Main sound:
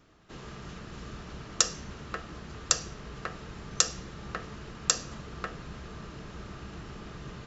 valve